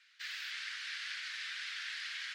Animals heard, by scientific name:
Roeseliana roeselii